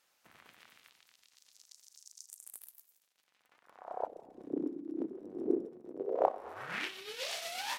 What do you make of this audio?
ESERBEZE Granular scape 39
16.This sample is part of the "ESERBEZE Granular scape pack 3" sample pack. 4 minutes of weird granular space ambiance. Frequency and filter sweeps with some LFO's on them.